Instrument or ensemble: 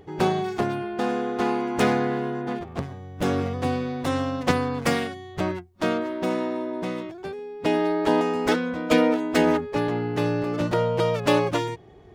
acoustic guitar